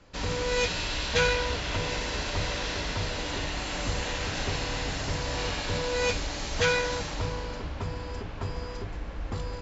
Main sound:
slide rail